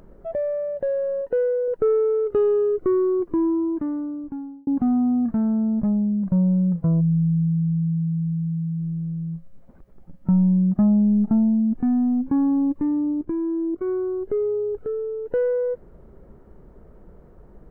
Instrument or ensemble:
electric guitar